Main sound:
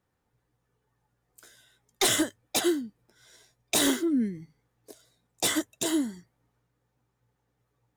cough